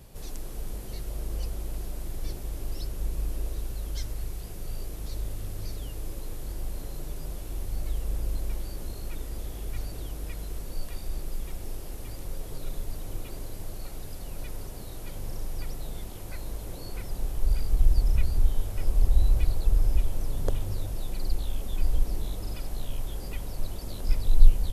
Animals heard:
Erckel's Francolin, Eurasian Skylark, Hawaii Amakihi